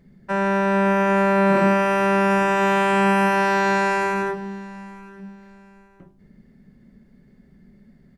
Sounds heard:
bowed string instrument, musical instrument, music